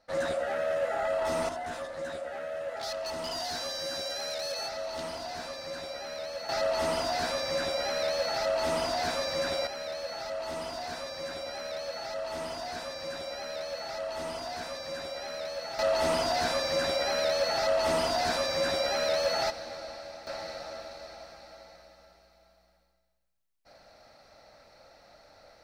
weird loop
The sound is a mic going to a Boss ME-30 on pitch shifter setting, to various other effects, and then to a Boss DD-20 in Sound on Sound mode, then to an Alesis Nanoverb. All the sounds are my voice being effected/looped by the pedals. The beginning part is a cough with another vocal sound layered which sounds similar to a violin...
Recorded direct to sound card.
loop, delay